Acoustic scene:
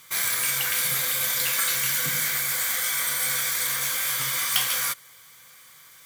restroom